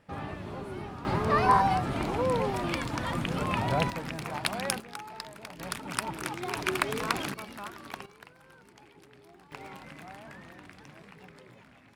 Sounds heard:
crowd, fireworks, human group actions, explosion